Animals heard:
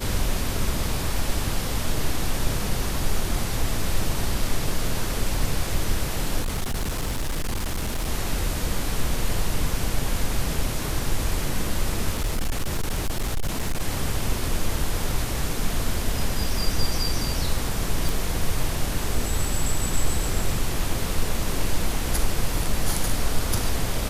Blackpoll Warbler, Yellow-rumped Warbler